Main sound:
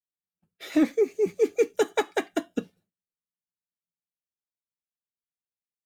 laughter